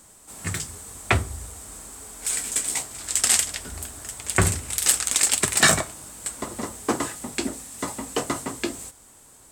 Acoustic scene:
kitchen